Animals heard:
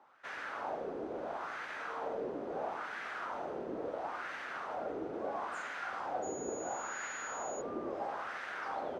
Rufous-breasted Wren, Rufous-capped Warbler